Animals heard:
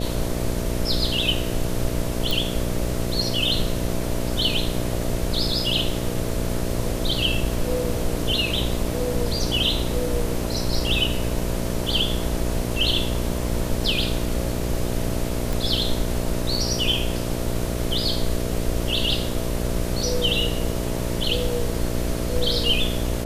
Mourning Dove, Red-eyed Vireo, Yellow-rumped Warbler